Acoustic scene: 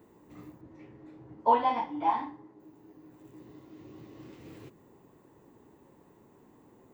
elevator